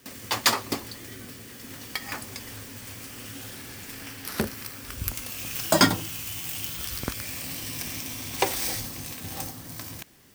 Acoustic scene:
kitchen